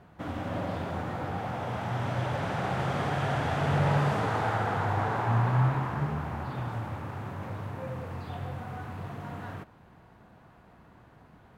This was recorded in a mining town in South Africa. You can hear cars and trucks passing by, recorded in the city center with a zoom h4n pro